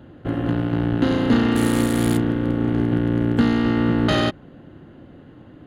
Wersi PianoStar 2000 - ca. 1970 Analogue E-Piano / Organ
some hitting of the keys
Analouge, Keys